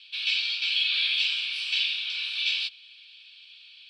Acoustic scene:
cafe